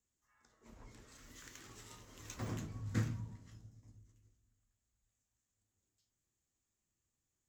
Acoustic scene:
elevator